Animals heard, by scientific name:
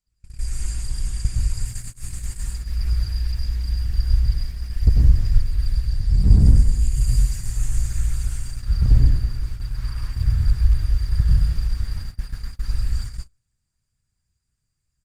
Tettigonia cantans